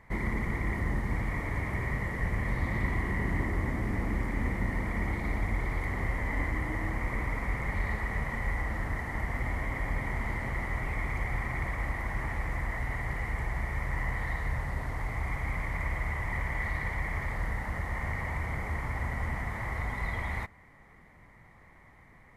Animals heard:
Veery